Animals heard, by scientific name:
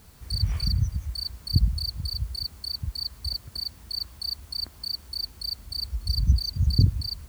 Gryllus campestris